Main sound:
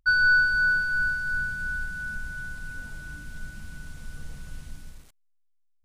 bell